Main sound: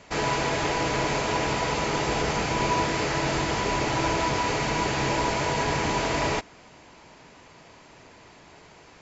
fan